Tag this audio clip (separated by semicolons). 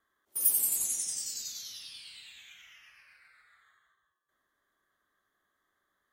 clinking; ching; clink; clank; metallic